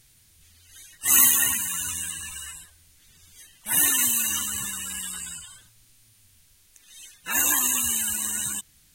woman growl
rawr, woman, mean, girl, angry, vampire